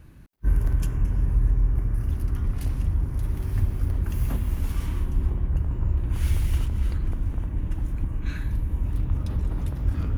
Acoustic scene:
car